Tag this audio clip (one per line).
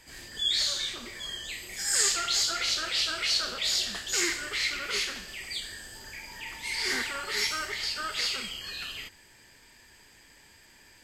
bird
bird-call
birds
Borneo
bugs
cicada
crickets
field-recording
forest
Indonesia
insect
insects
jungle
Kalimantan
larvatus
monkey
Nasalis
national-park
nature
nature-sounds
orangutan
primate
proboscis-monkey
Puting
rainforest
swamp
Tanjung
trees
tropical